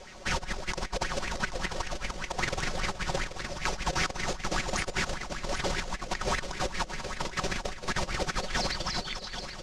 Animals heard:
Blackburnian Warbler, Golden-crowned Kinglet, Ovenbird